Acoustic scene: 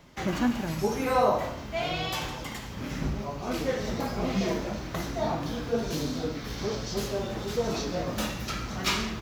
restaurant